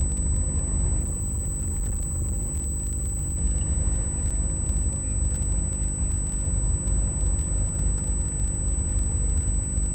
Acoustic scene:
bus